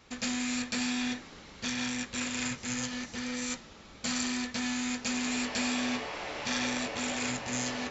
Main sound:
slide rail